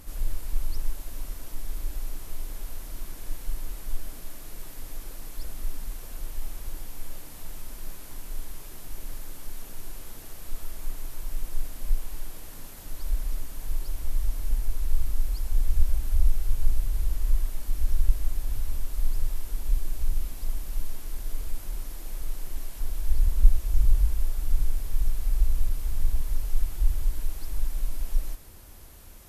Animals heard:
American Pipit